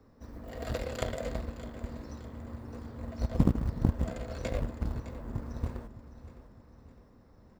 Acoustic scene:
residential area